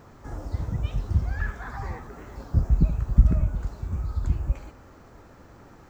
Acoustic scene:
park